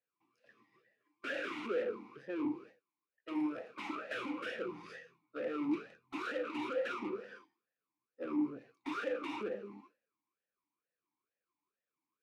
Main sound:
cough